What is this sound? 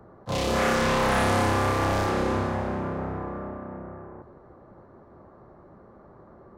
Huge horn I made.
horn, huge, gigantic